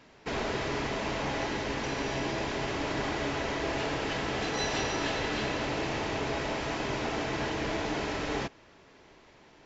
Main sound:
fan